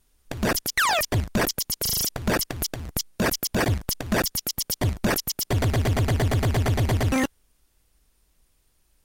An agressive lo-fi beat constructed out of nothing else than the LSDJ wavetable channel.
drum, electronic, gameboy, loop, lsdj, nintendo, wavetable